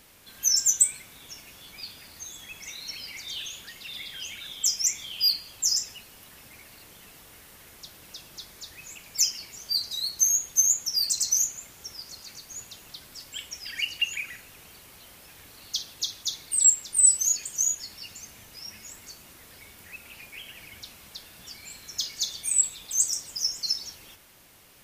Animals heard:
Amethyst Sunbird, Common Bulbul, White-browed Robin-Chat